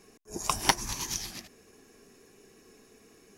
FOUCHER Simon 2014 2015 bittenApple
HOW I DID IT?
Sound recorded of bitten apple - With dynamical microphone
Using Audacity : Amplify: 8.0 dB
HOW CAN I DESCRIBE IT? (French)----------------------
◊ Typologie du son (selon Pierre Schaeffer) :
X' (Impulsion complexe)
◊ Morphologie du son (selon Pierre Schaeffer) :
1- MASSE :
Groupe nodal
2- TIMBRE HARMONIQUE :
Timbre harmonique terne et pauvre.
3- GRAIN :
Grain de « frottement » sec et granuleux.
4- ALLURE :
Aucun vibrato, aucun trémolo.
5- DYNAMIQUE :
Attaque abrupte mais non violente, relâchement graduel.
6- PROFIL MELODIQUE :
Variations serpentines.
7- PROFIL DE MASSE :
Site :
Une seule strate de son
Calibre :
RAS